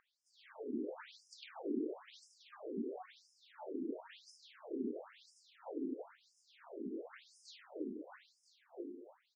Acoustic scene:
bus